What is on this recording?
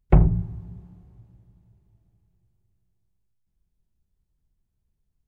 Piano lid gently taps as it is opened and rests against the upper front board.
Organic reverberations can also faintly be heard from the detuned strings.
Possibly could be used for something interesting, it has a wooden bass drum sound.
100+ year old upright piano, microphone placed directly inside. (Sample 1 of 4)